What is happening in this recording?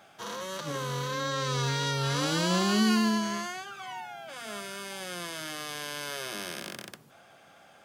container hinge 02
Hinge of a large shipping container